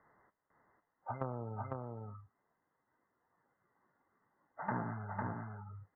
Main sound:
sigh